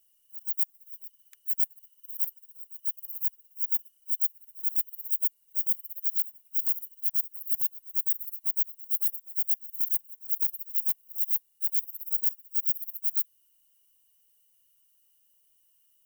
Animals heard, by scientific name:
Platycleis intermedia